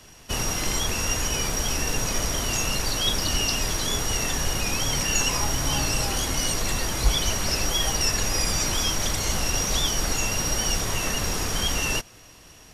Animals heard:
Kikuyu White-eye